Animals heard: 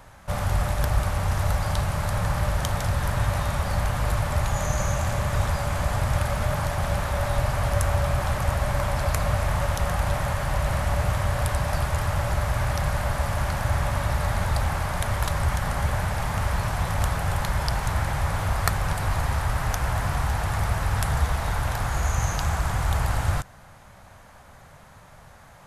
Blue-winged Warbler